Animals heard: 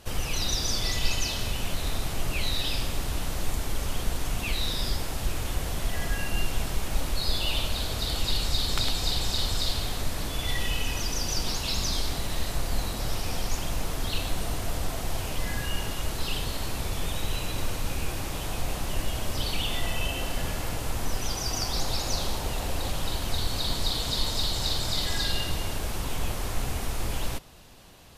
Black-throated Blue Warbler, Chestnut-sided Warbler, Eastern Wood pewee, Ovenbird, Red-eyed Vireo, Wood Thrush